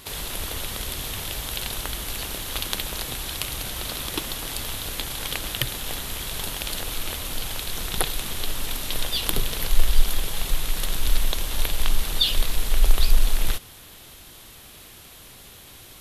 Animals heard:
Hawaii Amakihi